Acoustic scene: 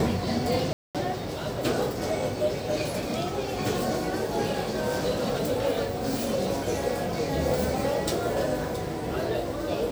crowded indoor